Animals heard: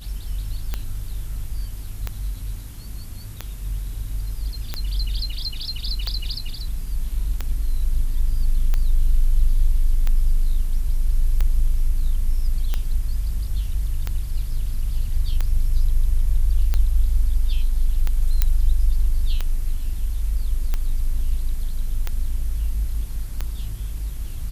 Eurasian Skylark, Hawaii Amakihi